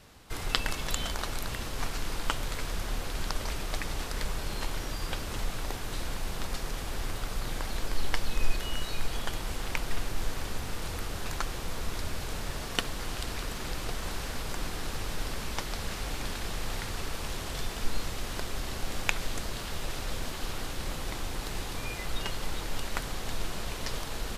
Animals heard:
Hermit Thrush, Ovenbird